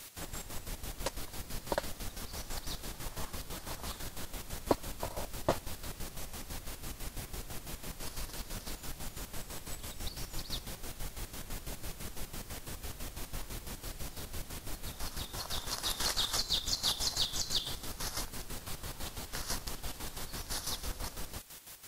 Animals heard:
Golden-crowned Kinglet, Magnolia Warbler, Ovenbird